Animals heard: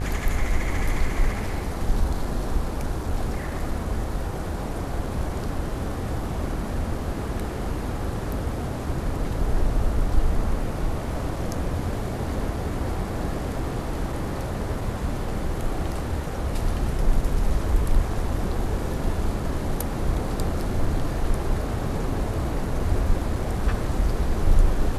Red-bellied Woodpecker